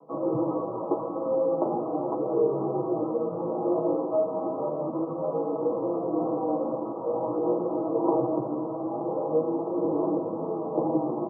Museo Nacional-Toma combinada a dos mic-Pasillo3-Evelyn,David-10 03 2020
Toma combinada en el pasillo 3 del museo nacional en Bogotá. Para la realización de esta toma se utilizaron los teléfonos celulares Samsung Galaxy A10, Kalley black pro. este trabajo fue realizado dentro del marco de la clase de patrimonio del programa de música de la Universidad Antonio Nariño 2020 I. este grupo esta conformado por los estudiantes David Cardenas,Evelyn Robayo, Daniel Castro, Natalia Niño y el profesor David Carrascal.
artesonoro, paisajesonoro, soundscape